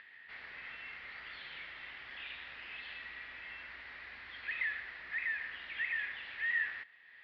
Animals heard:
Blue Jay, Eastern Wood pewee, Red-breasted Nuthatch, Red-eyed Vireo